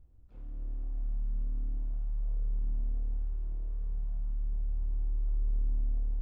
01-flutepad TMc
chorused stereo flute pad multisample in 4ths, aimee on flute, josh recording, tom looping / editing / mushing up with softsynth
d0, flute, pad, stereo, swirly